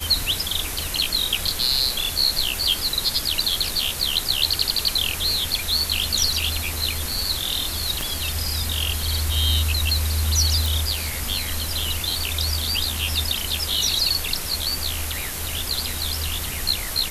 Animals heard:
Eurasian Skylark, Warbling White-eye